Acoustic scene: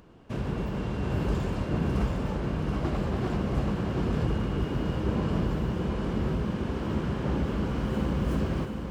subway